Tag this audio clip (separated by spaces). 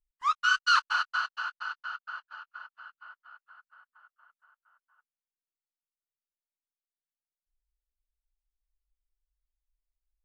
efx sound effect